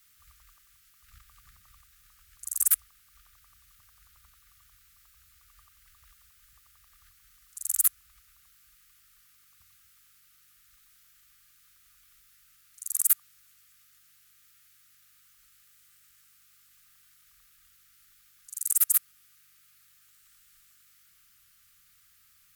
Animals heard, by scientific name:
Albarracinia zapaterii